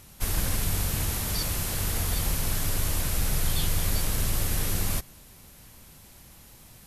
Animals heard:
Hawaii Amakihi